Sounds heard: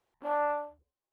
brass instrument, musical instrument, music